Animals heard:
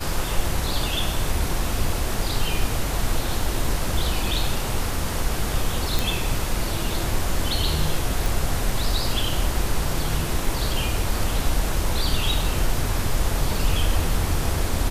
Red-eyed Vireo